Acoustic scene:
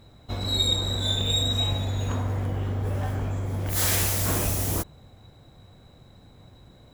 subway station